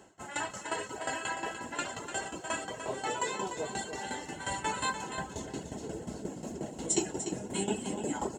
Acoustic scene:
subway station